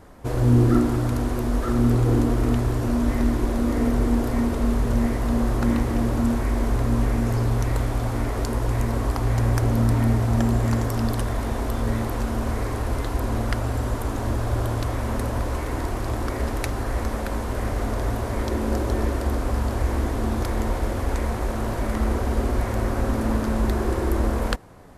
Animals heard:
American Crow, Mallard